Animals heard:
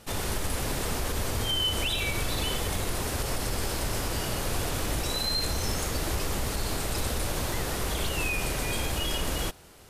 Hermit Thrush, Orange-crowned Warbler